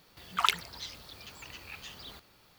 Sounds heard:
water, splash and splatter, liquid